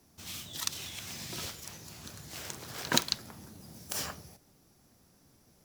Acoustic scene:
park